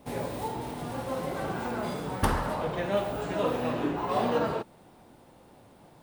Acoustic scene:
crowded indoor